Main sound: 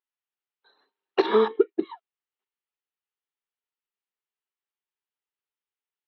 cough